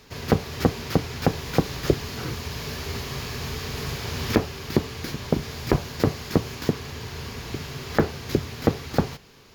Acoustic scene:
kitchen